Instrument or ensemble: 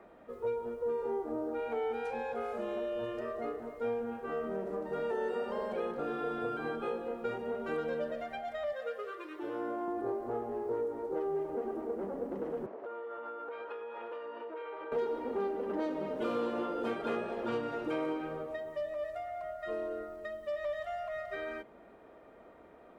wind octet